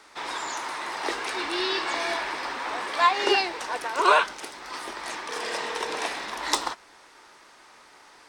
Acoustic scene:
park